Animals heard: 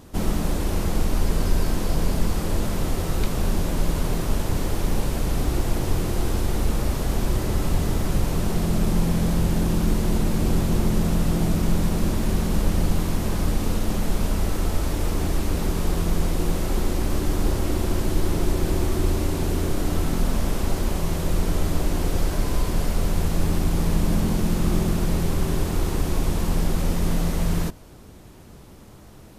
Yellow-rumped Warbler